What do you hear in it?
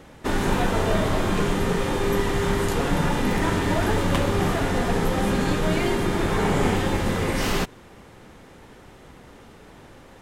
Andén Metro DF México
Paso de tren en andenes del metro Cd de méxico
de, Metro, train, station, Mexico, Cd, Anden, platform